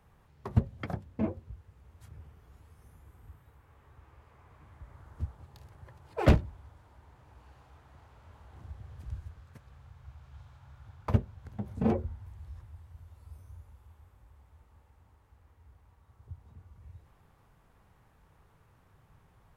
08 Renault duster Trunk close open
Sound of Renault Duster trunk open close
car, close, duster, open, renault, trunk